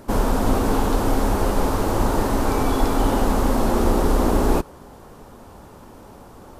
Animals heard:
Hermit Thrush, Red-eyed Vireo